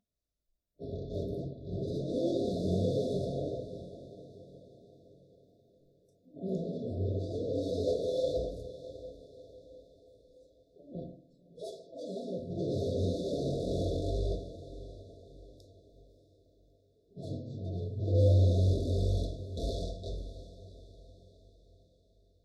bathtub squeaks
A selection of noises made by rubbing a wet enamel bathtub.
Recorded using a cheap mono back-electret mic and an old Sony Minidisc recorder.
Recorded hastily but I hope of use to someone.
bath, rub, squeak, bathtub